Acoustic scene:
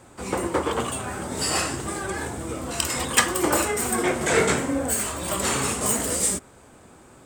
restaurant